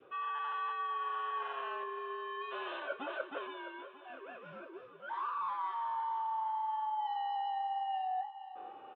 Horrified female scream
Recordist Peter Brucker / recorded 12/5/2018 / ribbon microphone / performer C. Travers